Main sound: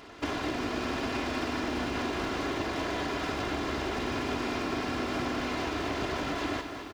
slide rail